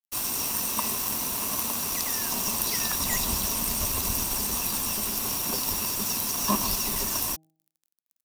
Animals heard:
African Emerald Cuckoo